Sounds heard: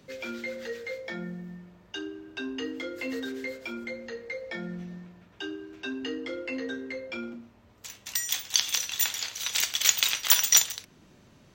keychain, phone ringing